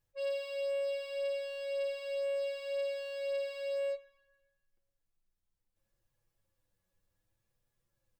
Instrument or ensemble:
accordion